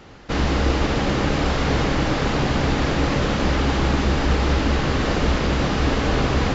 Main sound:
fan